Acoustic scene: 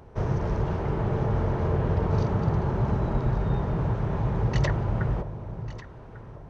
car